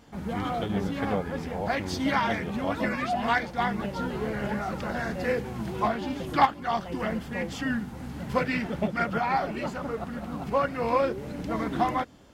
viking battle
In Bork viking market, there was a display, or you might call it a play, about how a battle between viking tribes could look, sound and happen. In this particular play, a thrall betrayed his master on purpose, with bad translation between the danish and german language, causing the two tribes to battle each other instead of doing business.
Recorded with a Sony HI-MD walkman MZ-NH1 minidisc recorder and two WM-61A Panasonic microphones Edited in Audacity
applause, battle, chat, clapping, crowd, danish, fight, german, laughter, noise, people, shield, sword, swords, talk, tourist, tourists, viking, war, yell, yelling